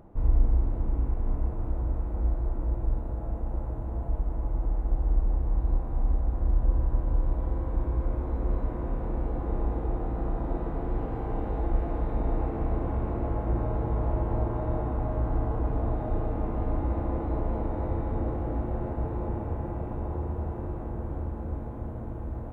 A creepy dark ambience sound made from an old recording of a big tree waving in harsh wind. I gave it a lot of reverb and roomtone and then applied a vocoder which gave it a kind of rumbling effect with a lot of bass.
Ambiance, Ambience, Ambient, Atmosphere, Audacity, Background, Cinematic, Creepy, Dark, DR-40, Drone, effect, Film, Horror, Movie, noise, Processing, Scary, suspense, Tascam, Travel, wind